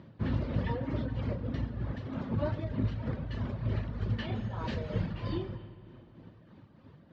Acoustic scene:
bus